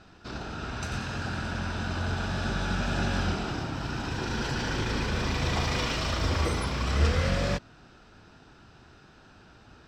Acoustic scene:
residential area